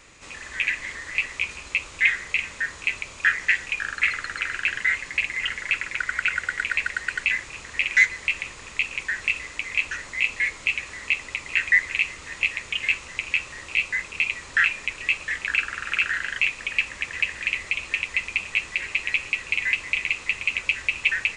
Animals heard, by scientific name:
Boana bischoffi, Sphaenorhynchus surdus